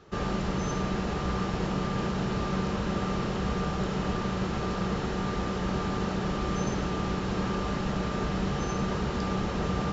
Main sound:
pump